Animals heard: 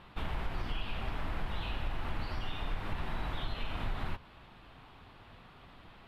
Red-eyed Vireo